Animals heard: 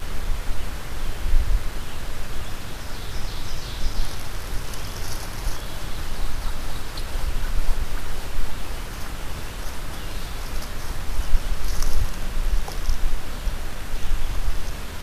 Ovenbird